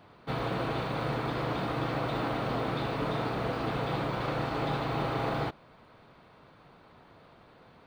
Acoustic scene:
elevator